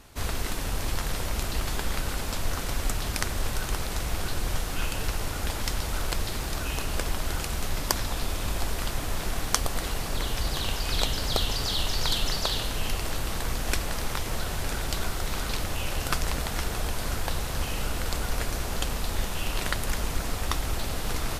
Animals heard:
American Crow, Ovenbird, Scarlet Tanager